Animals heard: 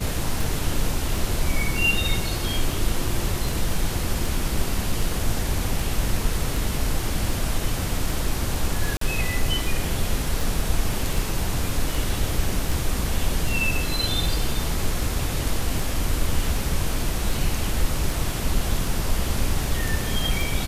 Hermit Thrush